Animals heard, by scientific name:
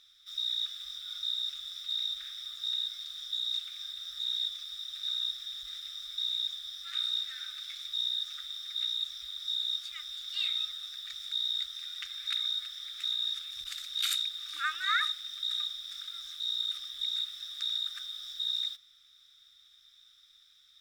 Oecanthus pellucens